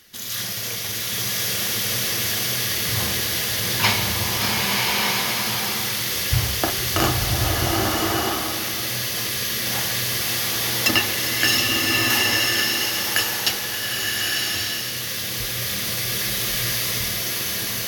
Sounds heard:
cutlery dishes, running water